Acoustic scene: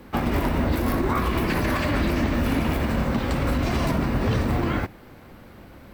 park